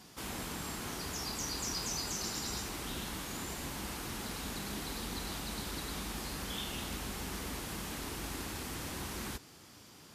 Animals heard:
Cedar Waxwing, Nashville Warbler, Ovenbird, Red-eyed Vireo